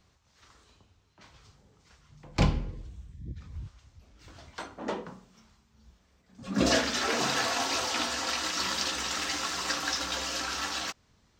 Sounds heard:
door open close, footsteps, toilet flushing